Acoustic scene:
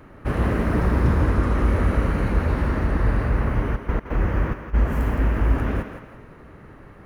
residential area